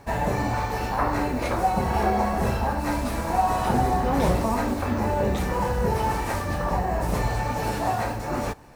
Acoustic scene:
cafe